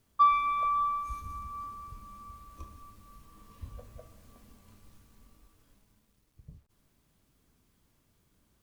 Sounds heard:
piano, keyboard (musical), musical instrument, music